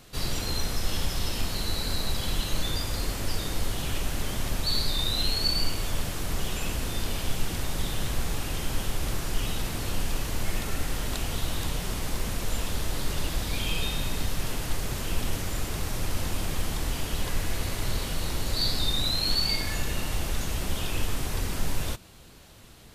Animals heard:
Black-throated Blue Warbler, Eastern Wood pewee, Red-eyed Vireo, Winter Wren, Wood Thrush